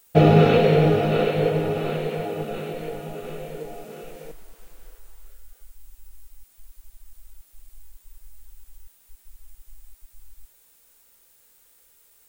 GUI Sound Effects 070
GUI Sound Effects
Design, Menu, Game, GUI, Sound, SFX, Interface, Effects